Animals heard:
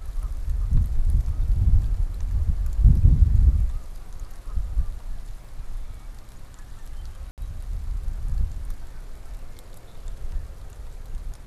Canada Goose, Red-winged Blackbird